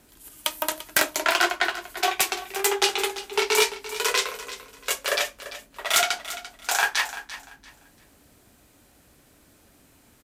One of those bendy straw tube things
bendable, bendy, hollow, noise-maker, pop, popping, snaps, toy, tube